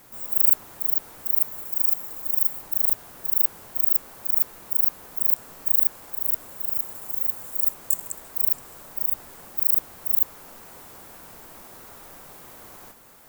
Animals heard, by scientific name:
Platycleis grisea